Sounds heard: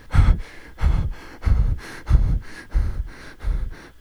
breathing, respiratory sounds